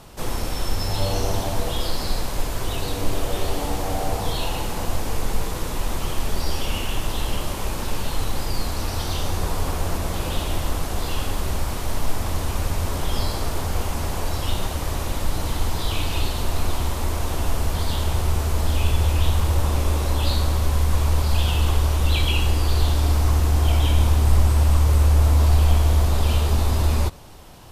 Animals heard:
Black-throated Blue Warbler, Black-throated Green Warbler, Ovenbird, Red-eyed Vireo